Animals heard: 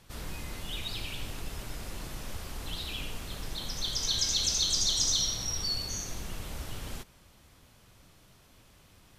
Black-throated Green Warbler, Ovenbird, Red-eyed Vireo, Wood Thrush